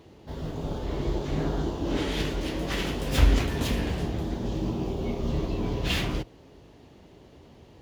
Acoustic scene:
elevator